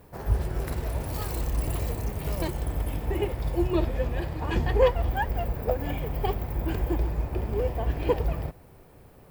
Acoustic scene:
park